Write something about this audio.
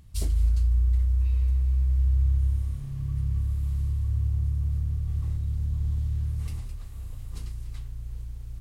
night station passenger wagon 1
The train was stopped on the station. Conductor creak and slam doors. The station announcements about trains. Low frequency rumble of track.
Recorded 30-03-2013.
XY-stereo.
Tascam DR-40, deadcat